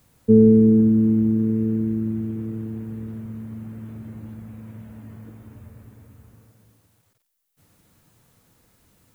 single string plucked medium-loud with finger, allowed to decay. this is string 6 of 23, pitch A2 (110 Hz).